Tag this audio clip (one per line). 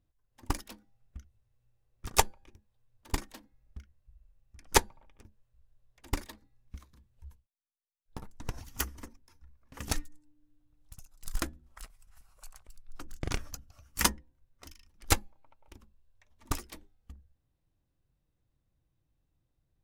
deck
close
open
cassette
rewind
tape